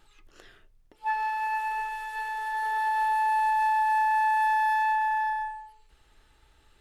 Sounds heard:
wind instrument and woodwind instrument, musical instrument, music